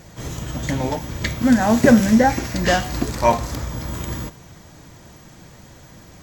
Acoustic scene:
restaurant